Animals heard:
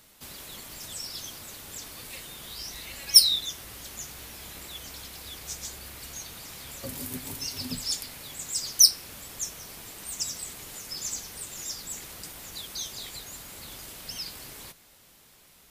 Pale White-eye, Red-headed Weaver